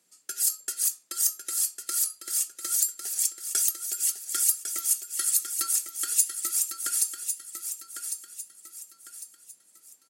Knife Sharpening
Primo, chef, vegetables, LM49990, EM172